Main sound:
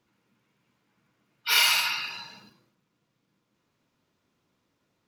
sigh